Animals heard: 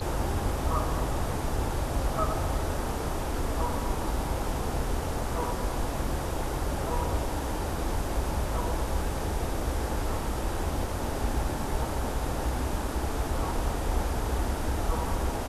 Canada Goose